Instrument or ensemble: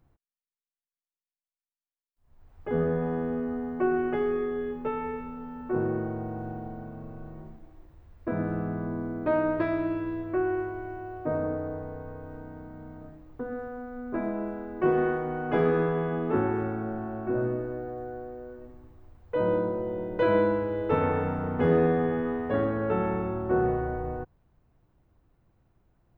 solo piano